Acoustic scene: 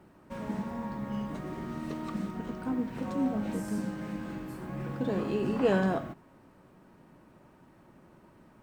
crowded indoor